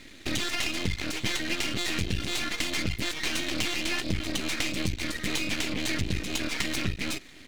Retro Party Dance 80s 70s Funk Talkbox Synth Organ Drum Music Cinematic
120BPM
Cinematic, Funk